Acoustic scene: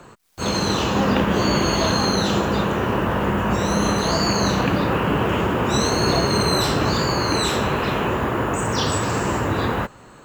park